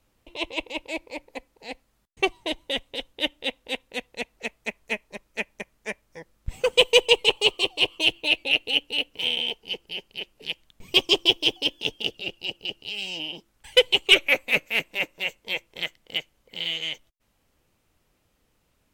Evil Witch Laugh
Witch, Laugh, Evil